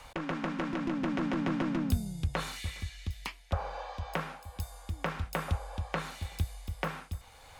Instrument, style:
drum kit, blues